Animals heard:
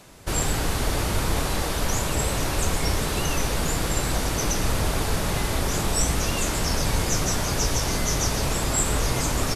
Chestnut-capped Brushfinch